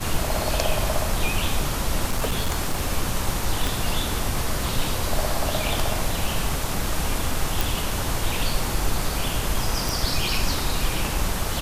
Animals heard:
Chestnut-sided Warbler, Red-eyed Vireo